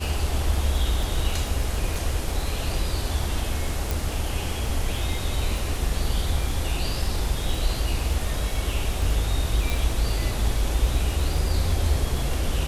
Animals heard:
Eastern Wood-Pewee, unidentified bird